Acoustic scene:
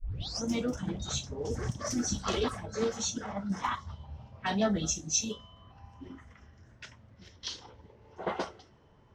bus